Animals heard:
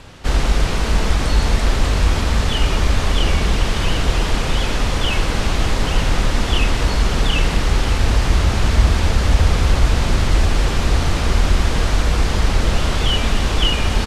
American Robin